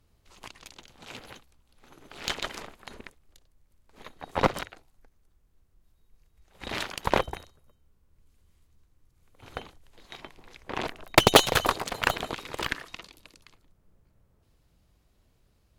SFX Stone Calcit DeadSea Movement #1-165
glassy stones slightly moving